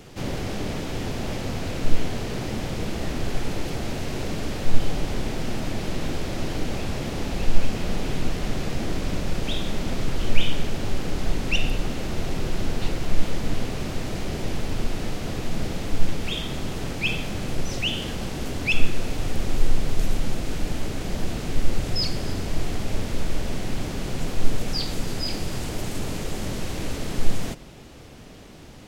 Jacinta Cain Atmos
Recorded by the river near Tyntynder Homestead in Victoria, Australia.
Recorded with the Zoom H4 with a Rycote wind sock.
Murray-river, australian, wind, atmosphere, Tyntynder, river, field-recording, insects, tyntynder-homestead, nature, atmos, homestead, birds, ambience, Australia, Murray